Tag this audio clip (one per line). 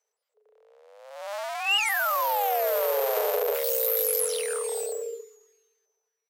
doepfer
lofi
synthetised
Modular
FX
digital